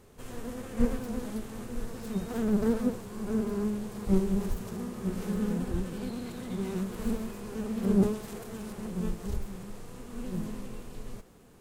Domestic Bee Hive recorded with 2 Rode NT-5 microphones.